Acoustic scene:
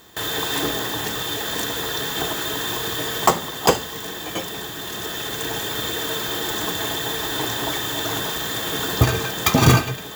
kitchen